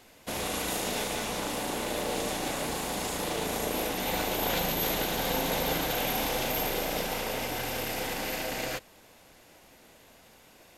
EC-135-Idle-To-Takeoff
A recording of a starting Eurocopter EC-135. Distance ca. 20m. Due to noisy surroundings I could only use the sound starting from idle to takeoff.
Recorded with the stereo mic of my H6-Zoom, handheld.
heli, helicopter, flying, eurocopter, takeoff